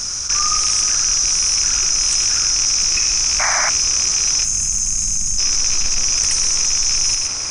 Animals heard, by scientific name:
Leptodactylus podicipinus